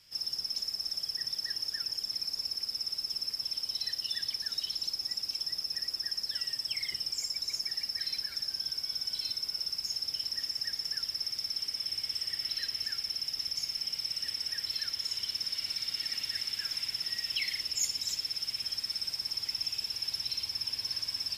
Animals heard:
African Bare-eyed Thrush, Red-chested Cuckoo